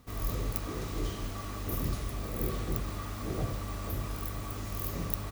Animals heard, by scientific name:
Barbitistes ocskayi